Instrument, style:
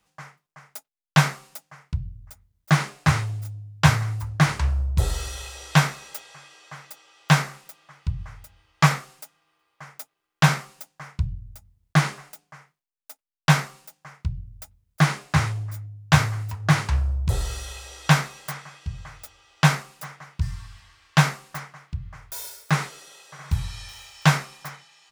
drum kit, country